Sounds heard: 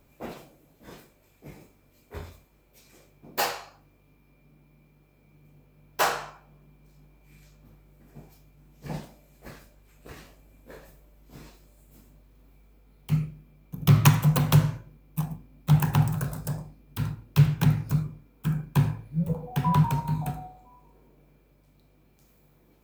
footsteps, keyboard typing, light switch, phone ringing